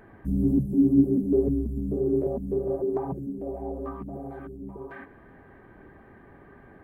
Sci-fi Low Weird
A sci-fi processing sound with a delay and weird digital sounds. Created with a synthesizer.
abstract, creepy, data, digital, evil, freaky, processing, scary, sci-fi, scifi, sound, space, strange, stranger, synth, things, weird